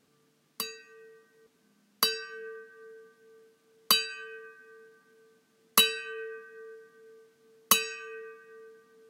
Metallic Ting
Noises made from hitting a spoon against a metal bowl. A slightly haunting bell noise.
strike, metal, clang, ring, ding, clank, bell, metallic, ting, ping